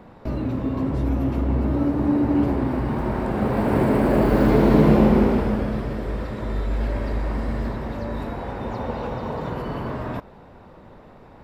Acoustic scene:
street